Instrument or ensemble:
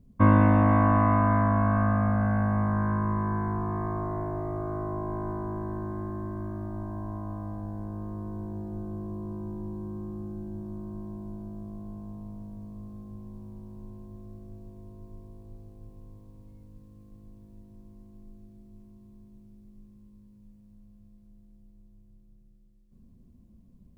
grand piano